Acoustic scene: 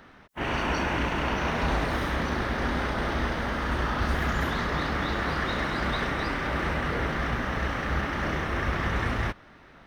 street